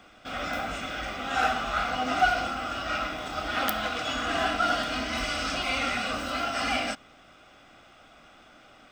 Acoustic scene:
cafe